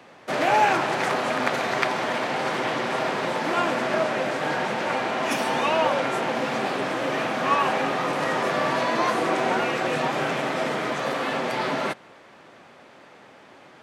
WALLA Ballpark Chatter
This was recorded at the Rangers Ballpark in Arlington on the ZOOM H2. This is just a plain bed of noise at the ballpark, with no cheering or booing, etc.